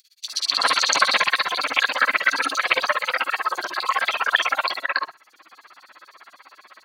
Kitchen-Sink-Drain-6
This is a stereo recording of me draining my kitchen sink. I filled my sink about half full (it is a dual, stainless steel sink). It was recorded with my Rockband USB Stereo Microphone. It was edited and perfected in Goldwave v5.55. I pulled the stopper from the sink, and within 5-8 seconds, a vortex forms, and the rest is history! This is gotta be one of my top 10 clearest recordings yet! Enjoy.
drain, gargle, glub, plug, plughole, sink, sqeal, squeally, vortex